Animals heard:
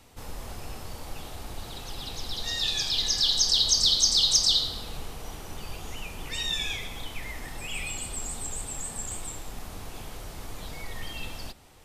Black-and-white Warbler, Black-throated Green Warbler, Blue Jay, Ovenbird, Rose-breasted Grosbeak, Wood Thrush